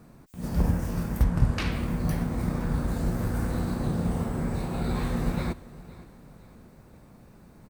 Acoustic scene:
elevator